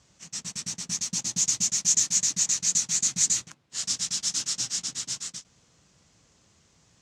Dedos deslizándose sobre papel